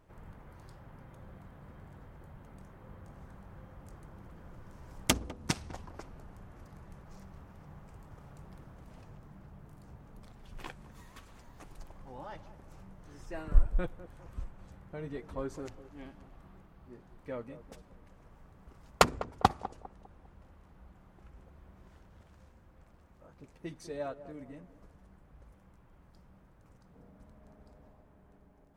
pig head lamp post
pig, head, hitting, field-recording, lamp-post